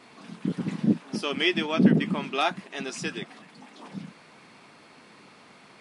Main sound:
speech